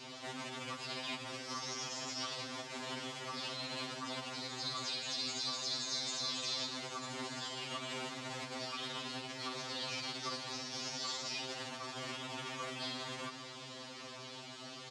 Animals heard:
Black-throated Green Warbler, Blackburnian Warbler, Northern Parula, Ovenbird, Red-eyed Vireo, Unknown Mammal